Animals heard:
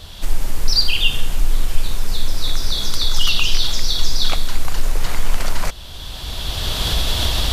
Ovenbird, Red-eyed Vireo